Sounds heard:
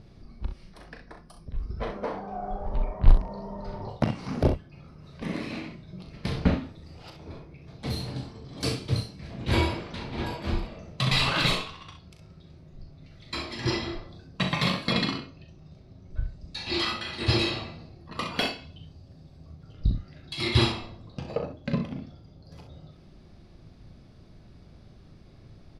coffee machine, cutlery dishes, running water